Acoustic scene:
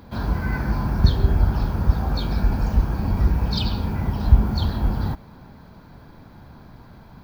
park